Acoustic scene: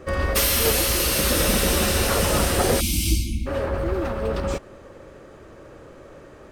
bus